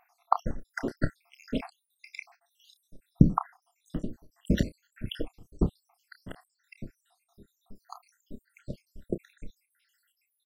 footsteps dress shoes 01
Walking around my apartment in a pair of old leather dress shoes I inherited from my grandfather. Recorded with Rode NTG-2 mic into Zoom H4 and edited with Spark XL.
feet, floor, foley, hardwood, shoes, steps, walk